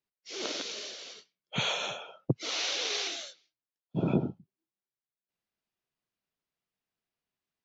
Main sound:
sniff